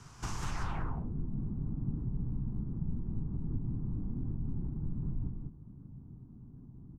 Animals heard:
Dark-eyed Junco